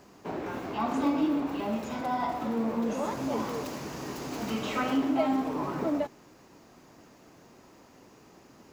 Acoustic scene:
subway station